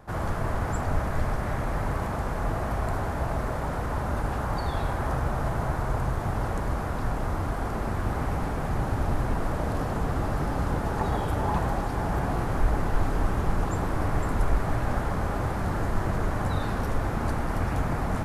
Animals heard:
Black-capped Chickadee, Northern Flicker